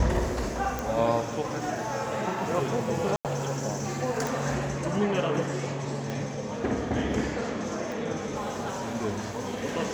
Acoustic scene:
cafe